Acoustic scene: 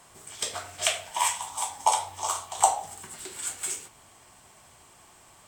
restroom